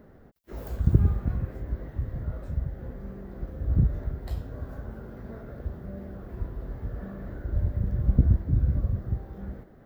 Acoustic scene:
residential area